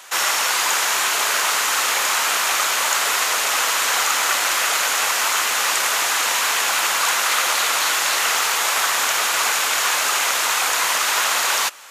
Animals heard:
Black-throated Green Warbler, Ovenbird